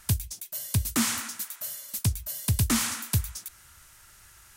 Dubstep Beat
techno, bass, hihats, dub, beat, bassdrum, drums, snare, combo, hihat, dubstep, wob, hi, electric, kick, hat, beats, snares, clap